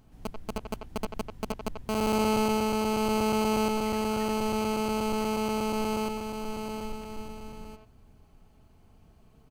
Recording of cell phone interference in speaker.
fx, noise